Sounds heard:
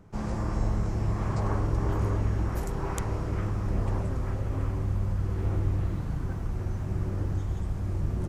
fixed-wing aircraft and airplane, aircraft, vehicle